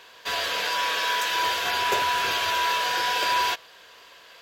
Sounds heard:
vacuum cleaner